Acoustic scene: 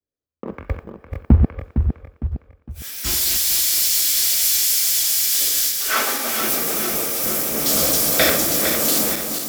restroom